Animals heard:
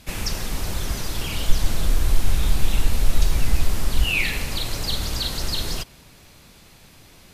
Chestnut-sided Warbler, Ovenbird, Red-eyed Vireo, Veery